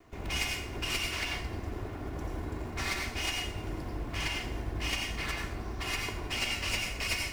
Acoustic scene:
park